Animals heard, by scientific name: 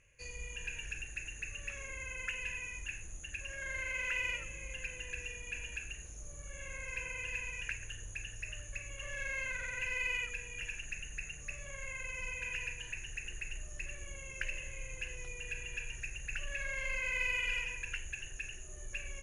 Leptodactylus podicipinus, Physalaemus albonotatus